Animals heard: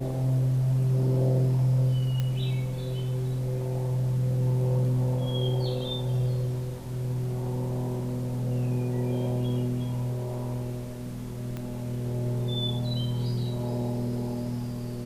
Hermit Thrush, Orange-crowned Warbler